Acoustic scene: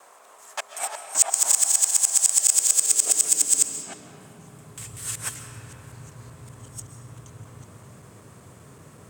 kitchen